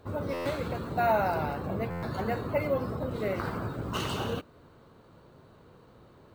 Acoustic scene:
park